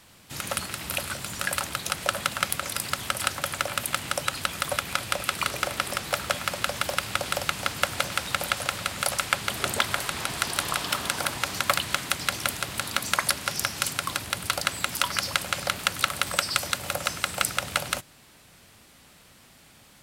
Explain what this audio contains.
The Sound of heavy rain pouring down a window.
ambience, dripping, field-recording, raindrops, drip, weather, drops, rain, rain-drops, pouring, window, raining, water